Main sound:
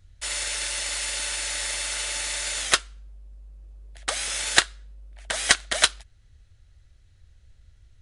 power drill